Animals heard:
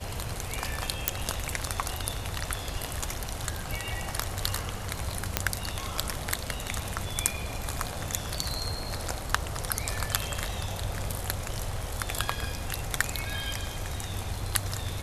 Blue Jay, Wood Thrush